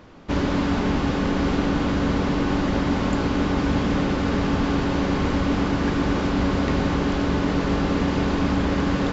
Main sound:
pump